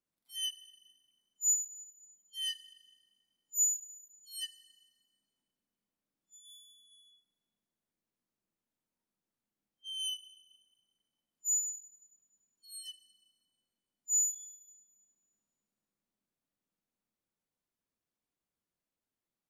This is a "squeak" sound from my teapot's handle ! Recorded with Sony PCM-D50
teapot, metal, squeak